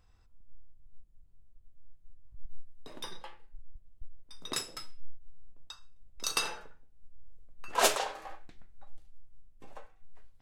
Kicking Pile of Bottles and Cans
Me kicking a pile of cans and bottles that was about to be taken out for recycling.